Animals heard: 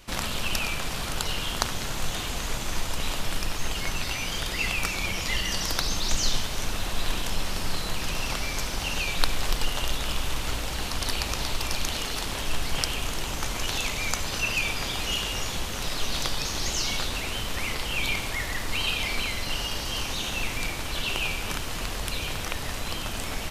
American Robin, Black-and-white Warbler, Black-throated Blue Warbler, Chestnut-sided Warbler, Indigo Bunting, Ovenbird, Red-eyed Vireo, Rose-breasted Grosbeak